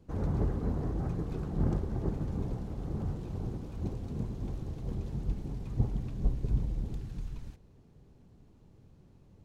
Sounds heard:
thunder, thunderstorm